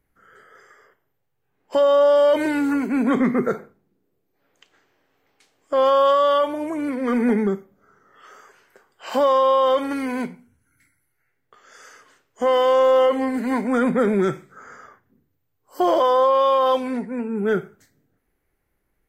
Old mans scream